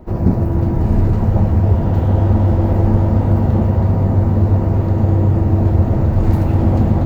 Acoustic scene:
bus